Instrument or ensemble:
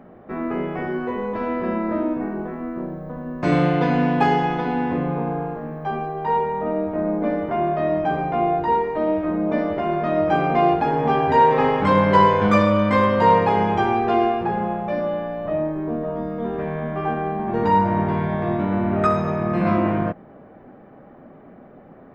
solo piano